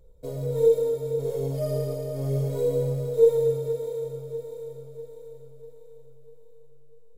cine pad3
thrill, background, drone, deep, dramatic, atmosphere, cinematic, background-sound, thiller, scary, space, drama, hollywood, film, pad, horror, ambience, dark, trailer, movie, soundscape, spooky, mood, music, sci-fi, ambient, suspense